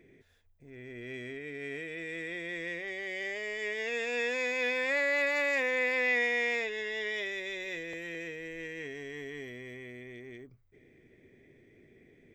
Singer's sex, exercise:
male, scales